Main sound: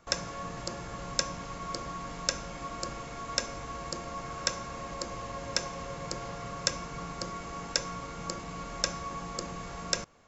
valve